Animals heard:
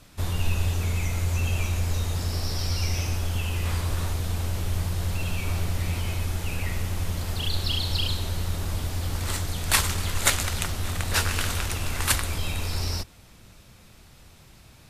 American Robin, Black-and-white Warbler, Black-throated Blue Warbler, Mourning Warbler